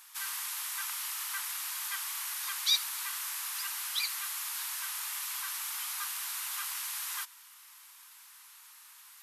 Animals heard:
Erckel's Francolin, Hawaii Amakihi